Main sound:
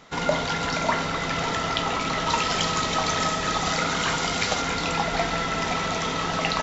pump